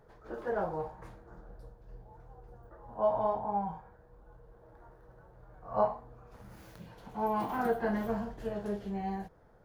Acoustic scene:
elevator